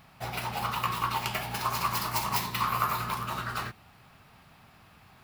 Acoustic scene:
restroom